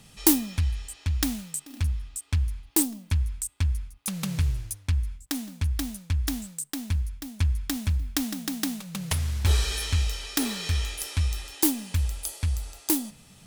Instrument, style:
drum kit, latin